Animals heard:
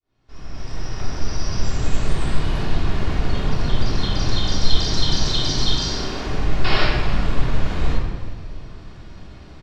Blackburnian Warbler, Ovenbird